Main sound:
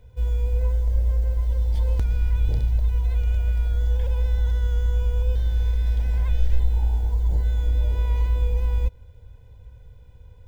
mosquito